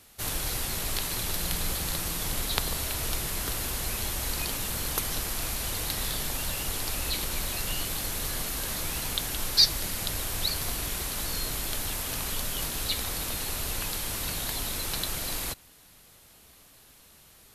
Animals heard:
Eurasian Skylark, Hawaii Amakihi